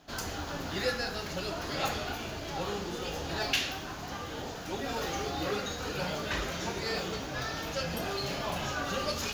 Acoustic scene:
crowded indoor